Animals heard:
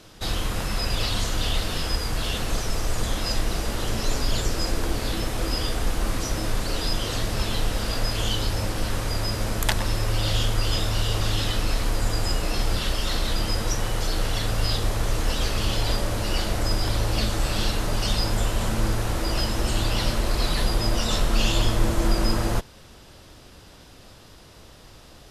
Crimson-fronted Parakeet